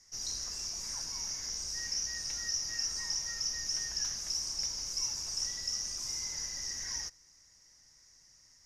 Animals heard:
Barred Forest-Falcon, Black-faced Antthrush, Collared Trogon, Gray Antbird, Plain-winged Antshrike, Purple-throated Fruitcrow